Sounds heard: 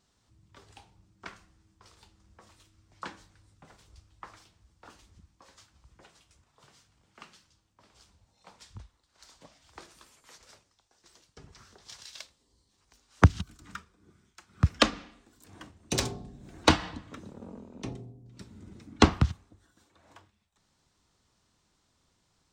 footsteps, wardrobe drawer open close